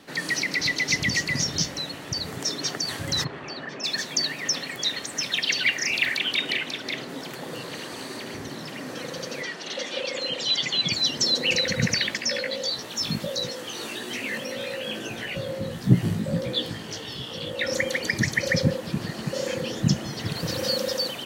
Kwade Hoek songbirds and others
Chiffchaff, nightingale and many other birds singing their springsong in the dune valley at Kwade Hoek on the Dutch isle of Goeree.
Recorded with iPhone 5s on May 15th 2015.
birds, birdsong, dune-valley, field-recording, nature, spring